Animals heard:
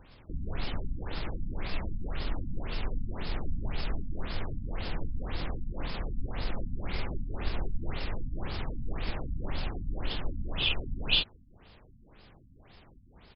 Blackburnian Warbler, Ovenbird, Red-eyed Vireo